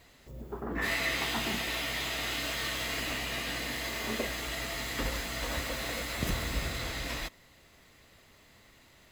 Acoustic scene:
kitchen